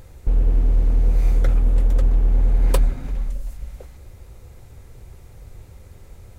Car engine stop 4
I recently contributed a track to a Triple LP set of krautrock cover versions ("Head Music 2", released by Fruits De Mer Records, December 2020). The song I chose to cover was Kraftwerk's "Autobahn".
If you know the track, you'll know that it uses synthesised traffic sounds alongside recordings of the same. On my version, I achieved these in three ways:
2) I got in my car with my Zoom recorder and made my own recordings of the engine starting, stopping, etc
3) I made my own sound effects using virtual synths and effects in Ableton Live 10
This particular sound falls into the second category.
car, car-engine, car-engine-stop, cars, driving, engine, engine-stop, road, stop, street, traffic